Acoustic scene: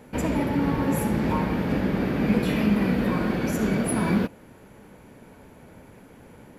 subway station